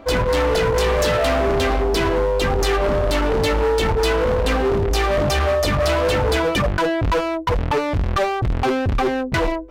Nord keys 4 Bar 130 1 Minute
Nord Lead 2 - 2nd Dump
ambient, backdrop, background, bass, bleep, blip, dirty, electro, glitch, idm, melody, nord, resonant, rythm, soundscape, tonal